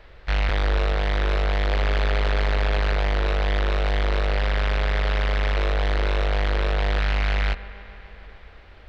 This sample was created using a Moog Sub Phatty and recorded into Ableton Live. The root is F and any harmonic variation in pitch was in the key of F minor. Enjoy!
phatty, sound